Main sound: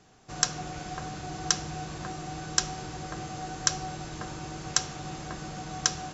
valve